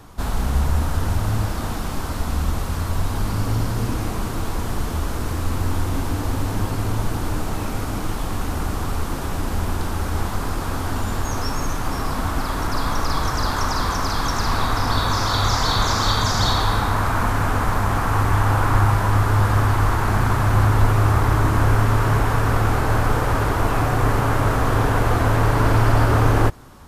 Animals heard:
Brown Creeper, Ovenbird